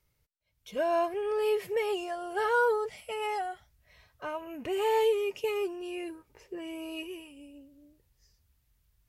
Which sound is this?
'Don't leave me alone here'
A female voice singing a line that could be used in a song. :) (Sorry for lack of detail, I'm pretty busy nowadays)
female, girl, lyrics, singing, song, vocal, voice